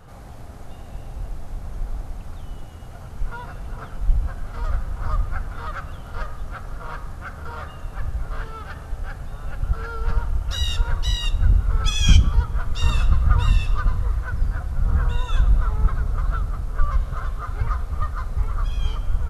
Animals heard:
Blue Jay, Canada Goose, Red-winged Blackbird